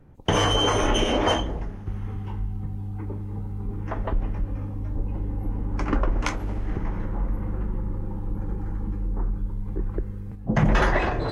old lift, which would need some oil...
ambient, house, lift